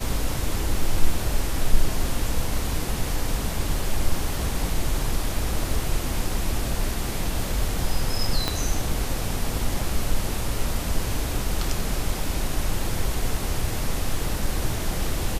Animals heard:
Black-throated Green Warbler